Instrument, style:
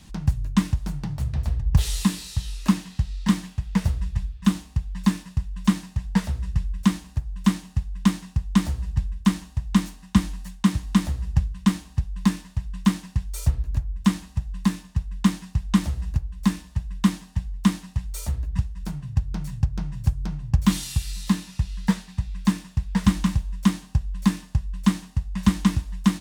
drum kit, rock